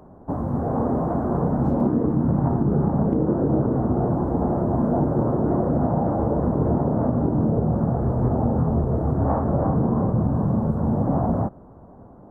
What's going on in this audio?
The sound of a fighter-jet in France in September 2020. Recorded by me on a Tascam DR-05.
air-force, plane, jet, military, combat, fighter-jet, avion, fighter, flying